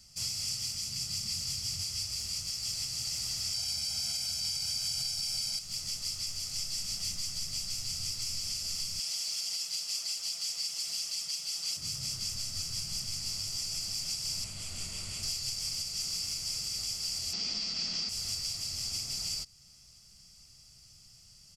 Field recording of cicadas in a summer afternoon.